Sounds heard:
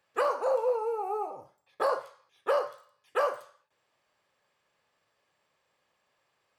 bark, dog, domestic animals and pets, animal